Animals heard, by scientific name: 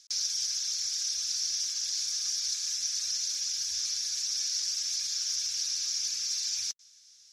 Thopha saccata